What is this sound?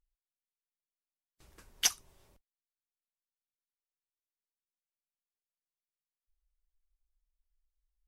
A simple peck on the cheek - appeared in Ad Astral Episode 4 "DREAM GIRL".
kiss, cheek, peck